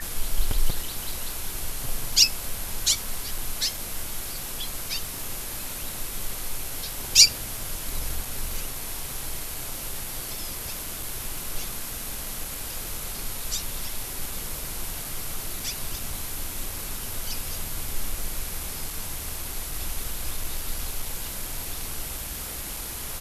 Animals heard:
Hawaii Amakihi, House Finch